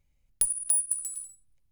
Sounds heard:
chink and clink, glass